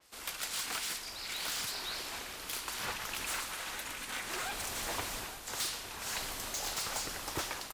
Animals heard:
Common Yellowthroat